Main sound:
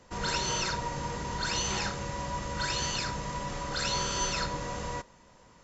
slide rail